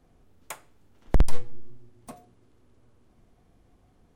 tv click on or off
Click on and off of old CRT television (2010). Sony M10.
off, turning, tv